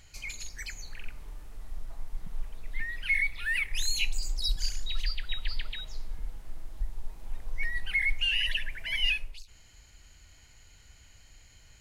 Birds singing in the middle of the spring.
singing, birds, ambience, nature, Bird, field-recording, forest, trees, spring